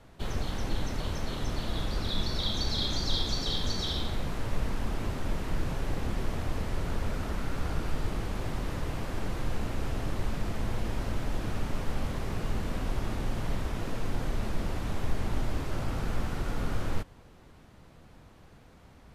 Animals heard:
Black-throated Green Warbler, Ovenbird